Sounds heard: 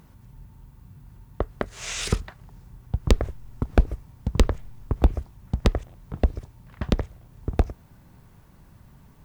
walk and footsteps